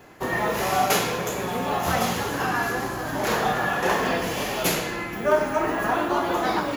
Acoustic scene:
cafe